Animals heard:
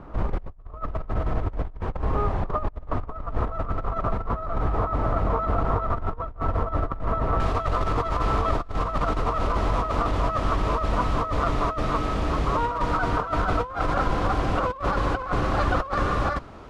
Canada Goose